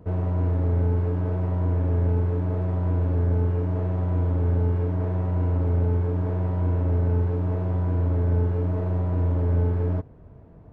An empty interstellar freighter cruising for about 45 seconds and then accelerates to a maximum.
acceleration, drone, empty, Modulating, reflections, vibrato